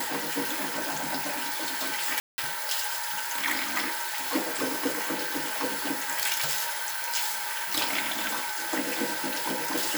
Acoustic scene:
restroom